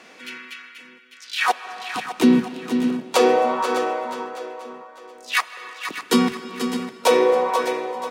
Guitarr fredd
guitar manipulada live 9
ambience, ambient, chill, deep, house